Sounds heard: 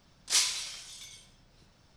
shatter, glass